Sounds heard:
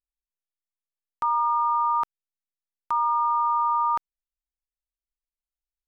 telephone, alarm